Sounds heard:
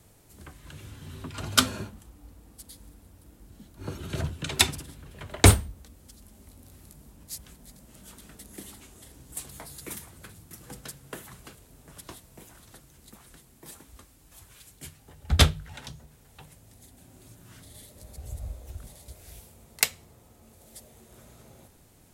door open close, footsteps, light switch, wardrobe drawer open close